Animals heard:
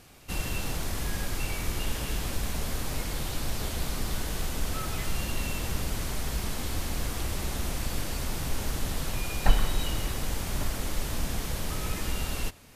Common Yellowthroat, Hermit Thrush, Red-winged Blackbird